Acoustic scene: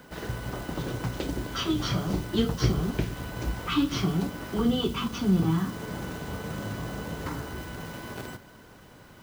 elevator